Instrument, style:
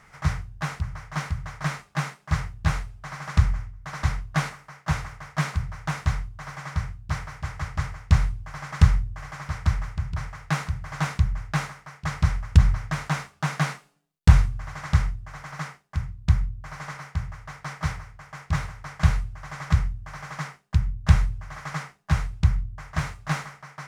drum kit, jazz